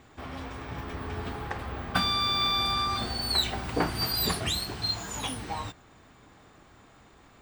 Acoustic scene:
bus